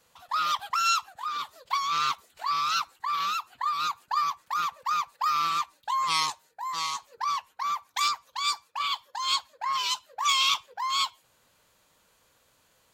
FX Monkey 01
I made a screeching monkey noise and raised my voice an octave or two for a capuchin monkey screech - a frightening effect for our Halloween episode of Mission: Rejected!